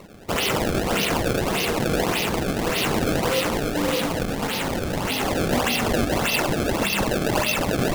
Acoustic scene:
subway station